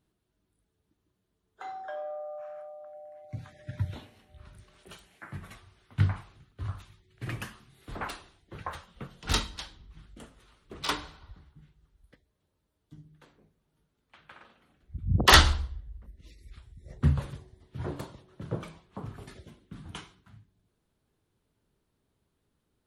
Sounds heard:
bell ringing, door open close, footsteps